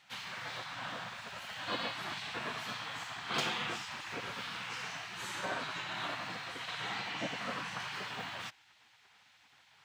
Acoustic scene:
subway station